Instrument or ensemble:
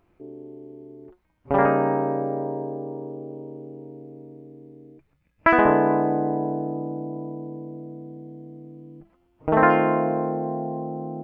electric guitar